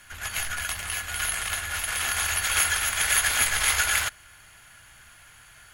Round bells recorded at different intensity and rythm.
chimes, round